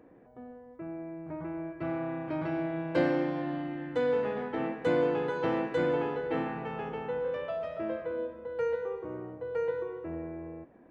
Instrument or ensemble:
solo piano